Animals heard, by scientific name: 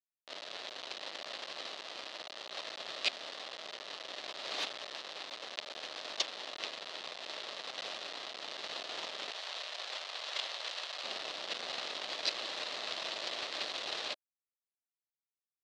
Poecilimon thoracicus